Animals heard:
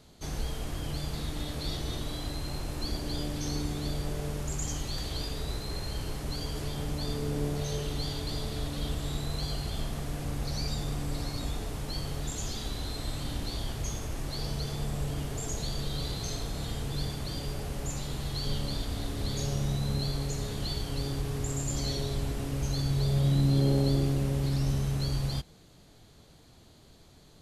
American Goldfinch, Black-capped Chickadee, Downy Woodpecker, Eastern Wood-Pewee, Pileated Woodpecker